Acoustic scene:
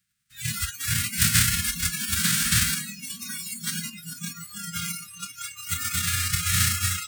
subway